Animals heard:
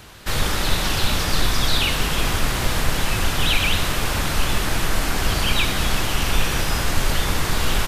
Ovenbird, Red-eyed Vireo